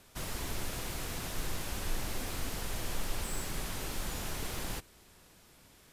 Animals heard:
Golden-crowned Kinglet